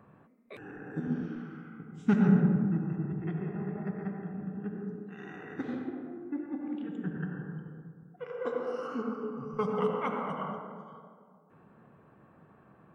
Insane Women Laughter
Insane Women's laughter edited with two low-pitched, demonic parts.
Demonic, InsaneWoman